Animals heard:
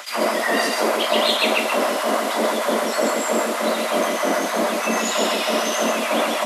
Gray Catbird